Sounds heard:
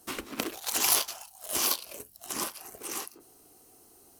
chewing and mastication